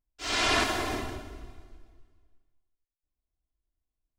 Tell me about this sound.
steam puff exhaust
steam, puff, exhaust